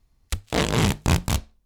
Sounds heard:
packing tape and duct tape, domestic sounds and home sounds